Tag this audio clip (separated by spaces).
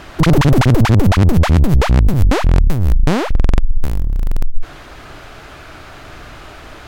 alarm digital glitch nord synthesis wind-down